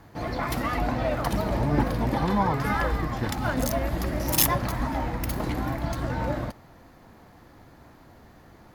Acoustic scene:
park